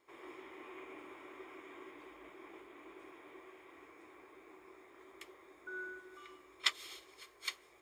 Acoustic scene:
car